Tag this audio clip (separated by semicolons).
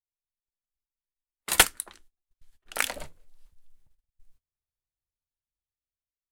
hit; throw; garbage; opening; break; bin; bottle; coke; steel; cans; smash; metal; container; noise; rubbish; crash; industrial; tin; toss; can; water; pail; field-recording; trash; empty